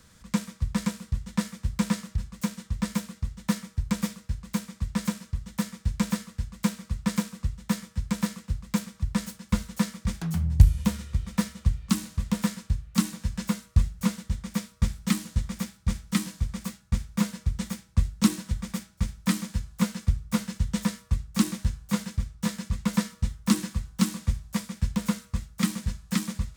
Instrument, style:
drum kit, country